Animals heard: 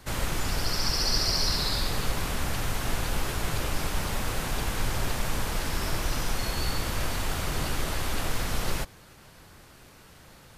Black-throated Green Warbler, Pine Warbler